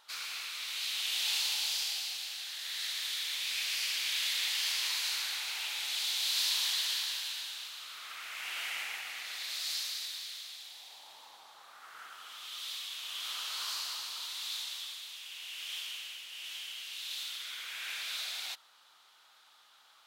This sample is part of the "Space Drone 3" sample pack. 1minute of pure ambient space drone. Dense wind noises.
space, reaktor, drone